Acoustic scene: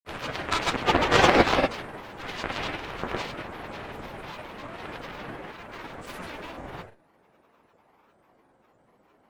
cafe